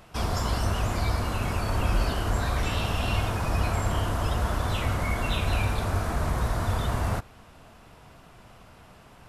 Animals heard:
Gray Catbird